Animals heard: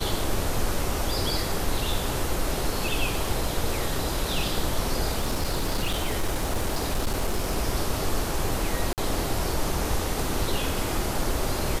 Common Yellowthroat, Red-eyed Vireo